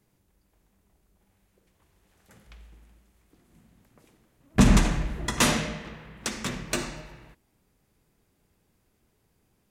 Police station's cell door // Poliisiaseman sellin ovi
Cell door and lock open and close a couple of times. Recorded from corridor.
Lukko ja ovi auki ja kiinni pari kertaa. Äänitetty käytävältä.
Place/ paikka: Finland / Suomi / Vihti
Date/aika: 30.09.1982